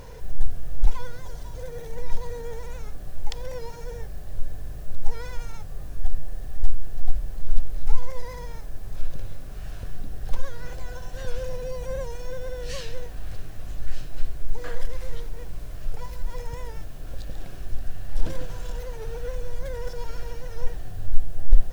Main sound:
mosquito